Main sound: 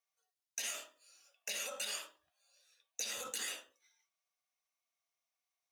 cough